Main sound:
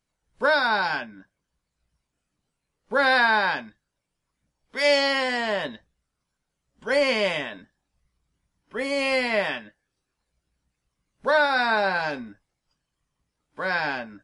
laughter